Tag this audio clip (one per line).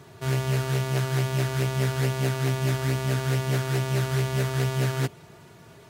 bass
dubstep
sub